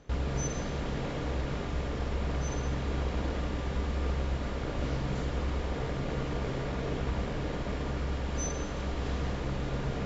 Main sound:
fan